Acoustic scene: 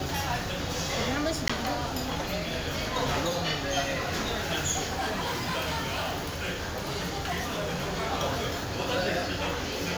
crowded indoor